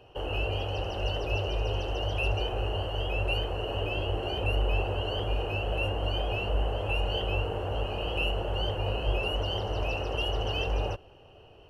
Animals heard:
Swamp Sparrow